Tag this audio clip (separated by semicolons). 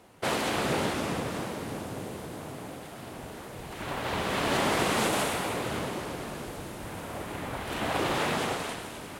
ambiance; ambience; ambient; beach; field-recording; fieldrecording; loud; rocking; sand; sfx; storm; summer; thailand; water; waves